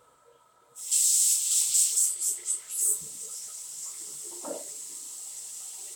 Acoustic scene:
restroom